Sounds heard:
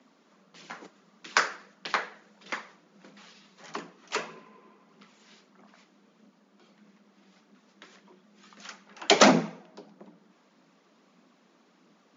door open close, footsteps